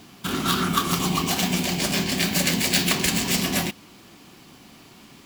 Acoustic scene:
restroom